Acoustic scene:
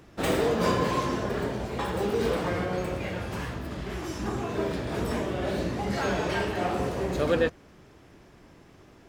restaurant